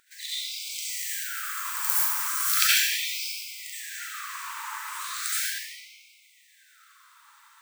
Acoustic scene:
park